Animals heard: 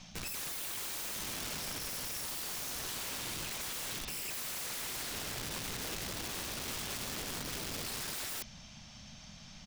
Black-throated Green Warbler, Ovenbird, Wood Thrush